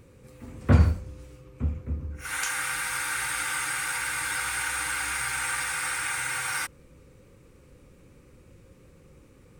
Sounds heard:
running water